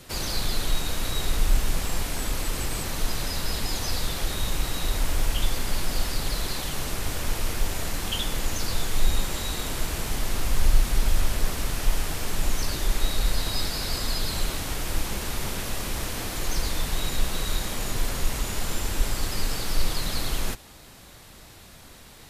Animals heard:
Golden-crowned Kinglet, Mountain Chickadee, Western Tanager, Yellow-rumped Warbler